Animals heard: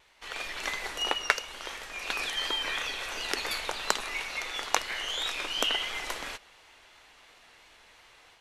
Iiwi